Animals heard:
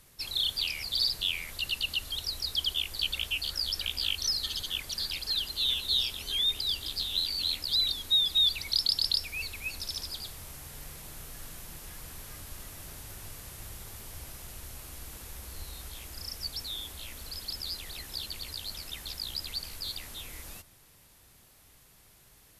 Eurasian Skylark